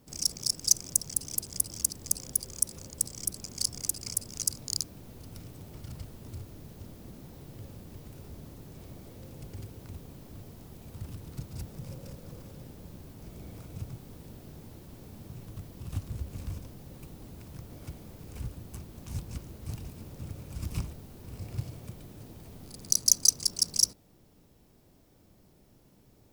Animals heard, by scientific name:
Gryllus bimaculatus